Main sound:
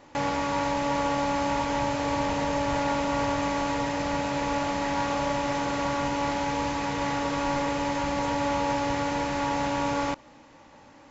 fan